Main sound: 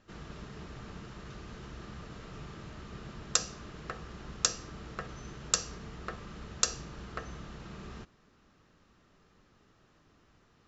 valve